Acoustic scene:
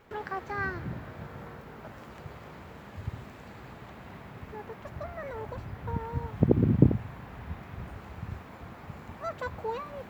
residential area